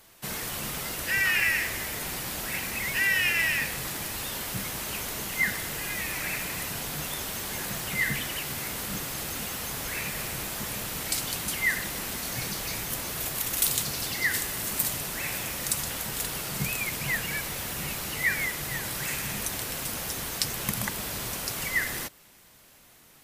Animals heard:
African Black-headed Oriole, White-bellied Go-away-bird